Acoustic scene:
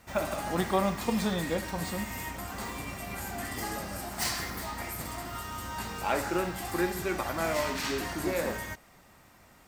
restaurant